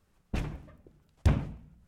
banging screen door